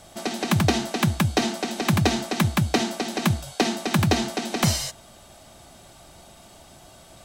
DV Amen Break (175bpm)
I decided to make my own version of Gregory Coleman's Amen Break. I sped this version up to 175bpm.
It would be nice if you sent me a link to any production that you've used this break in. I'd just like to hear how creative you all are with it.
Neither Richard L. Spencer (Lead vocals and sax player) who wrote the arrangement or G.C. Coleman (the drummer) received a penny in royalties for the use of the Amen break.